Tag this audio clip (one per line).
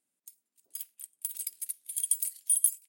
Design
Door
Foley
Jingle
Jingling
Key
Keys
Lock
Rattle
Real
Recording
Sound